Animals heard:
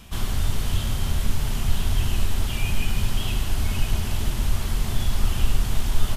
American Robin, Red-eyed Vireo